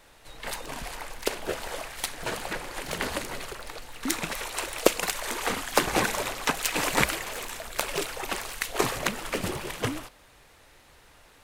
POOL SWIMMING L-R
-Swimming and paddling in pool, left-to-right
waves, water, splashing, splash, swimming, paddling, swim, paddle, pool